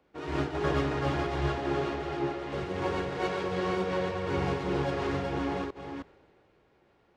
the last days of the earth v1 sample by kk
hope u like it :D did it on keyboard on ableton
creepy, dramatic, film, sad, spooky, terrifying, terror